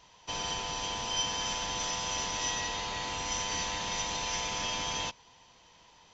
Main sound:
pump